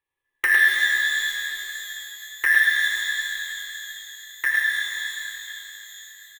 Four variations of the kick drum, high to low intensity.
bass-drum, bassdrum, kick, kick-drum